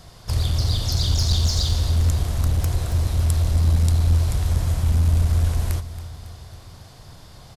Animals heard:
Ovenbird